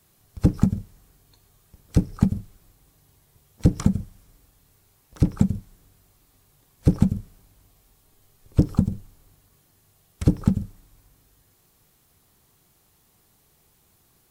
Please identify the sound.
Piano - Dead Key - Single Short
Playing single dead key on piano
dead, key, keyboard, keys, piano